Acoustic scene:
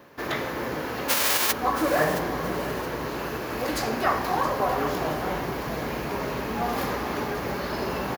subway station